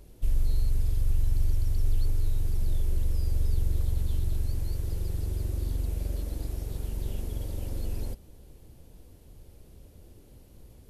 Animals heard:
Eurasian Skylark